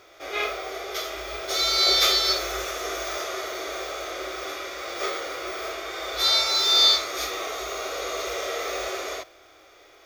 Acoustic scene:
bus